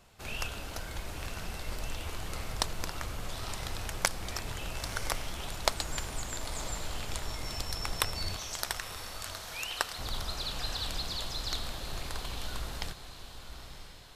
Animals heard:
American Robin, Black-throated Green Warbler, Blackburnian Warbler, Great Crested Flycatcher, Ovenbird, Red-eyed Vireo